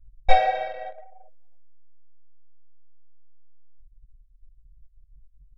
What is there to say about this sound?
Menu Interface - Confirm 003
This was made to emulate the classic sounds of SNES era video games.